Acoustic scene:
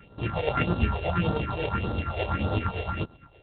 crowded indoor